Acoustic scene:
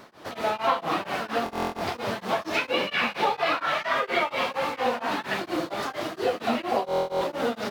park